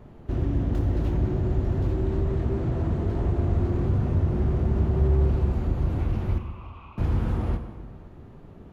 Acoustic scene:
bus